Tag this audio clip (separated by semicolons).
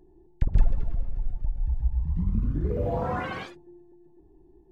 bwah; pop; design; alien; laser